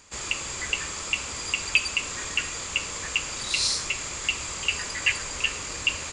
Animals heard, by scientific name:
Boana bischoffi, Sphaenorhynchus surdus